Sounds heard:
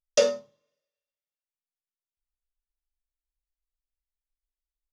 cowbell, bell